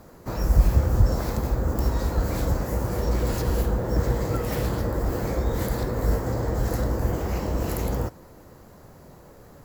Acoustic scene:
residential area